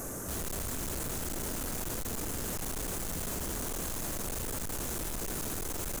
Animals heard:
Black-throated Green Warbler, Scarlet Tanager